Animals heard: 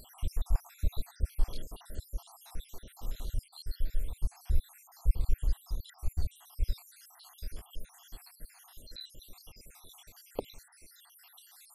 Eurasian Skylark